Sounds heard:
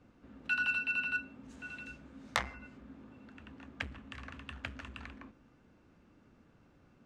keyboard typing, phone ringing